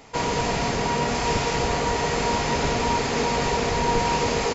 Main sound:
fan